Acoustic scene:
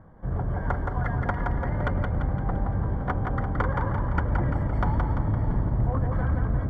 car